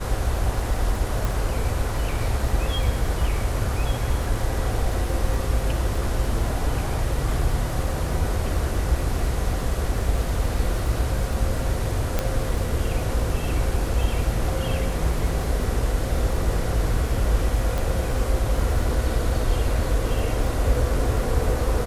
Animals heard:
American Robin